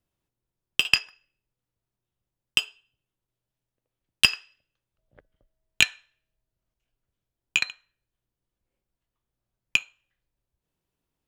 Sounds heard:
tap